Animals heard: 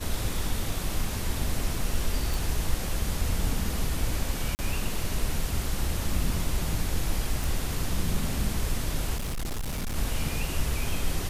American Robin